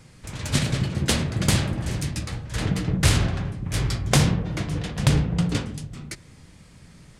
Aluminum Foil Sounds 3
This is me stretching a small sheet of aluminum foil way too close to a Zoom H4n.